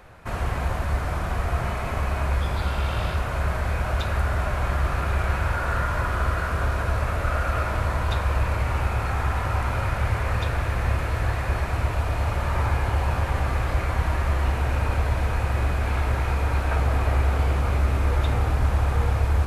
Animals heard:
Red-winged Blackbird